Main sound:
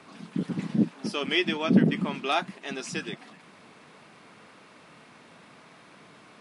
speech